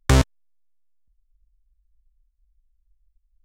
Synth Bass 012
A collection of Samples, sampled from the Nord Lead.
bass, lead, nord, synth